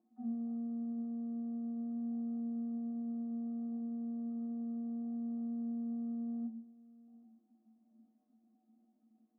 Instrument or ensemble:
renaissance organ